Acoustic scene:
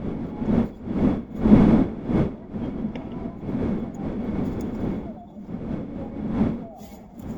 residential area